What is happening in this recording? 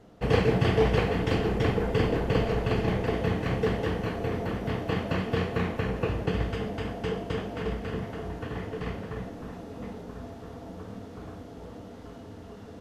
field-recording old washing machine